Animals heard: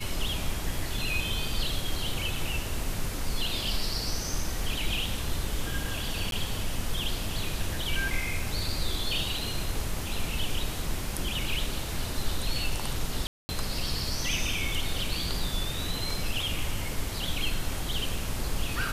American Crow, Black-throated Blue Warbler, Blue Jay, Eastern Wood pewee, Ovenbird, Red-eyed Vireo, Wood Thrush